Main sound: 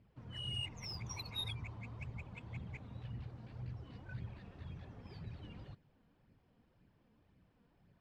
cow moo